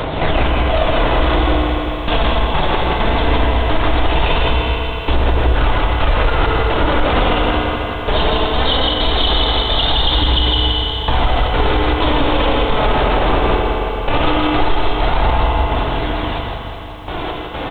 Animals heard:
Black-throated Blue Warbler, Ovenbird, Red-eyed Vireo